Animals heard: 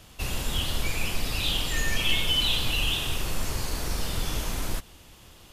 Black-capped Chickadee, Hermit Thrush, Red-eyed Vireo, Scarlet Tanager